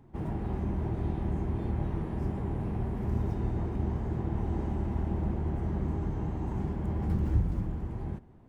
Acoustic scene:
bus